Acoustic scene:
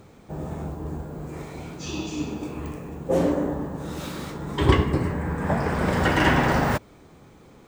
elevator